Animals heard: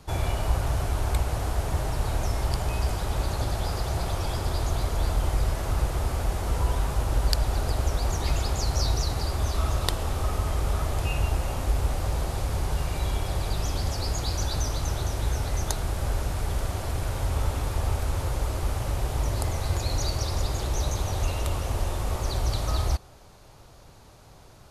American Goldfinch, Common Grackle, Swamp Sparrow, Wood Thrush